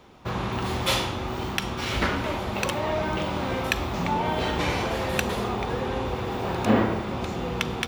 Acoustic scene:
restaurant